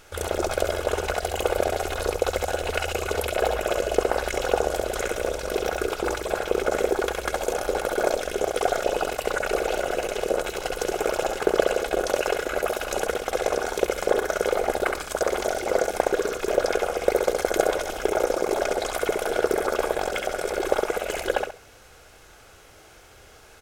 noise of a small stream, recorded near San Martín de Castañeda (Zamora, NW Spain) using a pair of Primo EM172 capsules, FEL Microphone Amplifier BMA2, PCM-M10 recorder